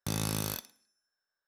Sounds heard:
tools